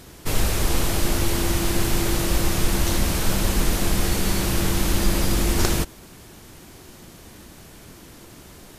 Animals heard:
Black-throated Green Warbler